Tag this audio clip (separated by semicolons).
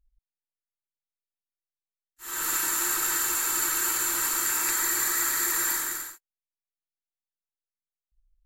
CZ; Czech; Panska